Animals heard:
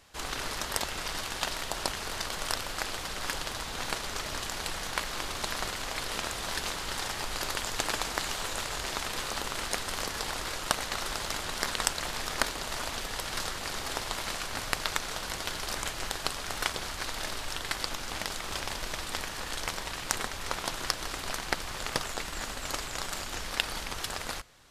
Black-and-white Warbler